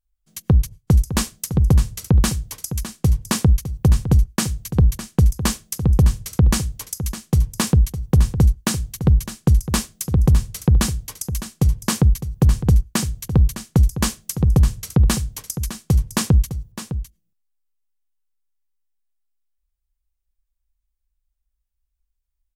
main psybient 2
i think i did this in reason on the redrum. did some psybient stuff the other night.
break, breakbeat, chill, chillout, drums, hip-hop, loop, psybient, psychill, rhythm